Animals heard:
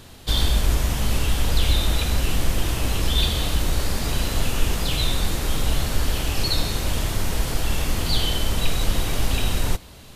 Blue-headed Vireo